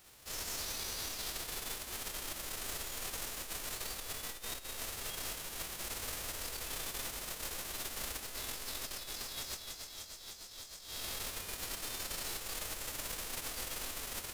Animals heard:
Blackburnian Warbler, Chestnut-sided Warbler, Eastern Wood pewee, Ovenbird, Pine Warbler, Red-eyed Vireo